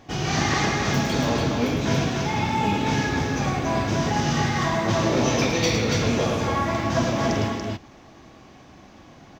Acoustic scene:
crowded indoor